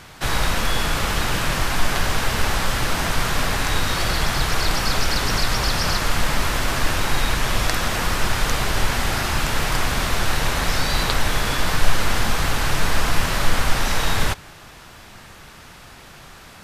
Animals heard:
Black-capped Chickadee, Hermit Thrush, Ovenbird